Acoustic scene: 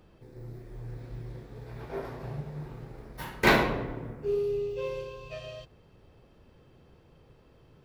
elevator